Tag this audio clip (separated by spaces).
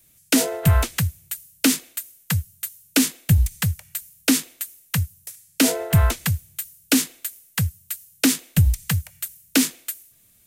beat drum hiphop loop